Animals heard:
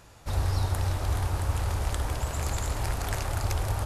Black-capped Chickadee, Swamp Sparrow